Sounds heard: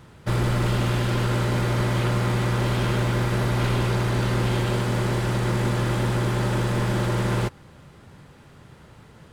microwave oven, domestic sounds and home sounds